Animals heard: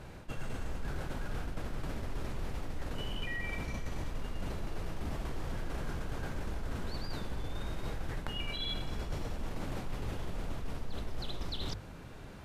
American Crow, Eastern Wood pewee, Ovenbird, Wood Thrush